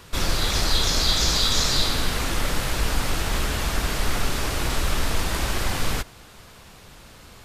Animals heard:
Ovenbird